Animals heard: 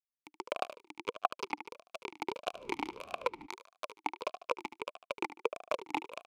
Eastern Wood pewee, Hermit Thrush